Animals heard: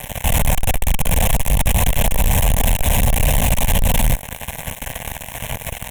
American Crow, Dark-eyed Junco